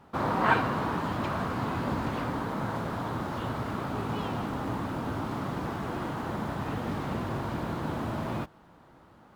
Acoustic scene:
residential area